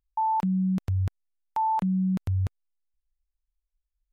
nemtom suspense
It's some kind of suspense music, sometimes used in TV shows. Thanks in advance!
I recreated it using a tone generator and basic editing, because no original source was found. It sounds something like this.
music, suspense, effect, unknown